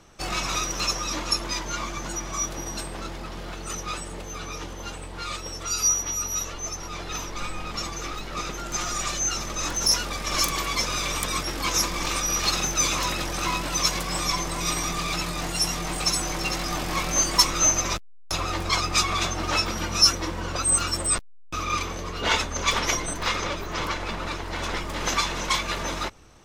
BULLDOZER SMALL CU
A Small but obnoxious Caterpillar bulldozer levelling a road. Mono sennhieser 416. Used for tank passing close up or use your imagination.